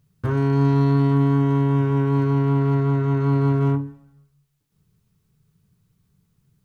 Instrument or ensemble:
contrabass